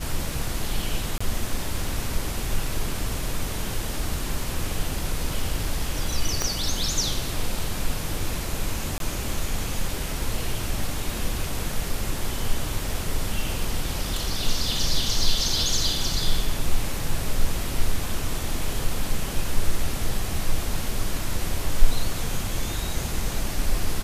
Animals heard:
Black-and-white Warbler, Chestnut-sided Warbler, Eastern Wood pewee, Ovenbird